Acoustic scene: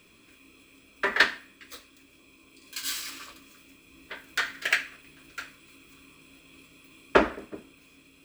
kitchen